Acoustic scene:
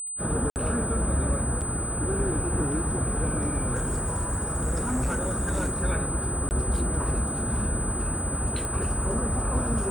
residential area